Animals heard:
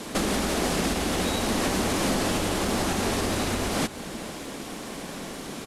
Eastern Wood-Pewee